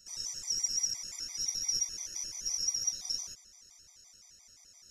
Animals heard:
Plumbeous Antbird